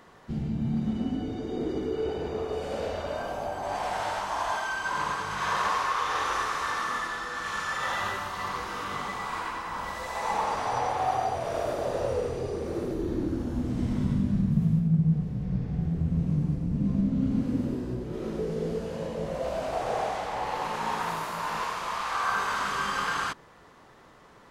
Music on the Wind
Ambient acoustic guitar loop with special effects.
Acoustic, ambience, background-sound